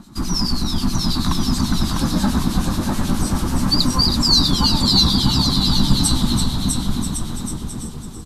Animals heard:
Rufous-collared Sparrow